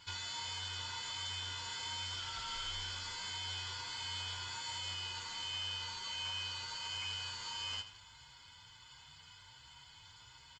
Maxtor DiamondMax D540X - 5400rpm - BB
A Maxtor hard drive manufactured in 2001 close up; spin up and spin down.
(4d040h2)
machine, disk, drive, hard, rattle, maxtor, motor, hdd